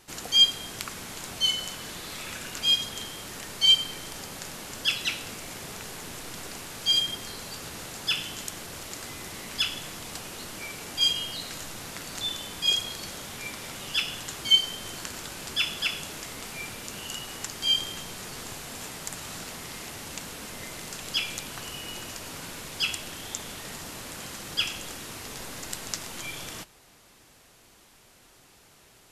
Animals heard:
Apapane, Iiwi